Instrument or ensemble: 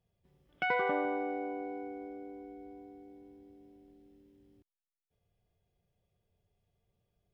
electric guitar